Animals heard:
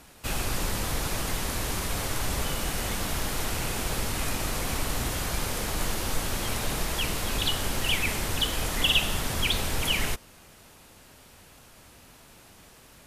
Black-headed Grosbeak